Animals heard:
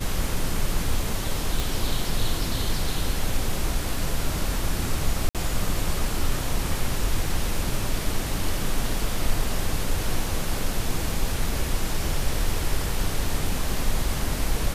Ovenbird